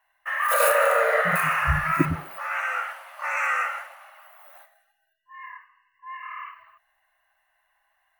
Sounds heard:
crow, bird, wild animals, animal